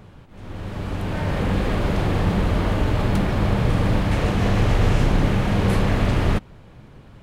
Faulty truck arives at furnace depo
Note: first attempt at a decent sound effect. A faulty truck arrives and stops at the foundry, it appears that the truck had a length of wire stuck on one of its axles. Enjoy, recording equipment used, zoom H4N Pro, onboard microphones 120 degrees.
arrives, depo, faulty, field-recording, furnace, fx, industrial, metal, noise, sound-effect, truck, wire